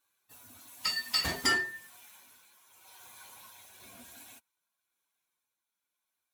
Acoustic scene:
kitchen